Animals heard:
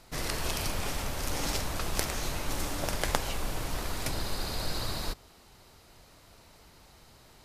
Pine Warbler